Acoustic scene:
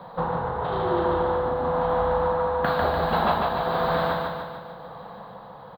bus